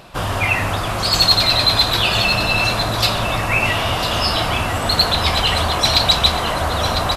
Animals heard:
Gray Catbird, Red-eyed Vireo, Red-winged Blackbird